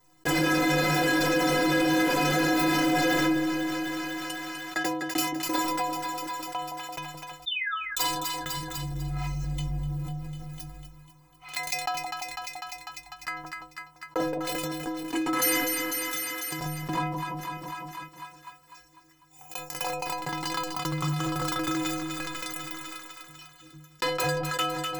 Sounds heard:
coffee machine, cutlery dishes